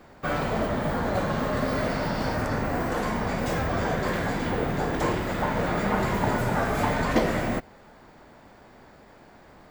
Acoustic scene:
cafe